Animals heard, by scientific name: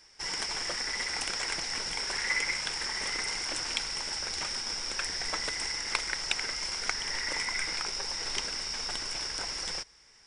Boana albopunctata